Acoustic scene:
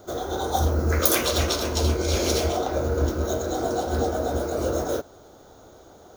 restroom